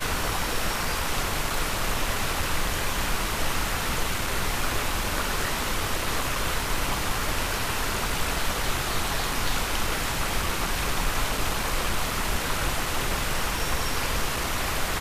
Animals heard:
Black-throated Green Warbler, Ovenbird